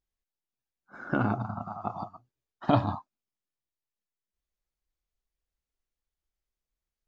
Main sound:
laughter